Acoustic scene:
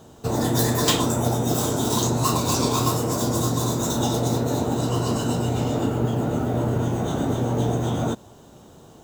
restroom